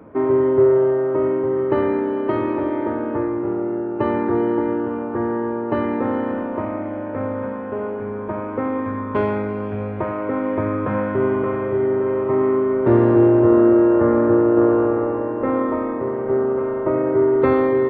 Created from sampled piano notes in music production software.
piano-tune, music, piano